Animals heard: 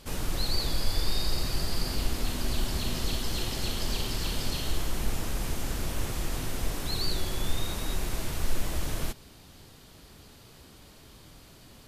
Eastern Wood pewee, Ovenbird, Pine Warbler